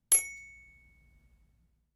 My toy piano sucks, it has no sustain and one of the keys rattles. This really pisses me off. So I hit the working keys like an xylophone for those unimpressed with my other versions.
piano, toy